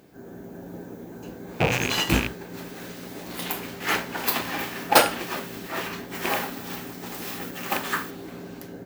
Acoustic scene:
kitchen